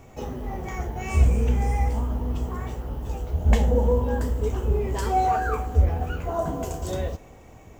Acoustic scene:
park